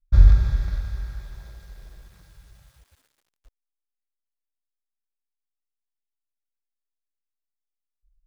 Kick Of God Bed 026
god, kick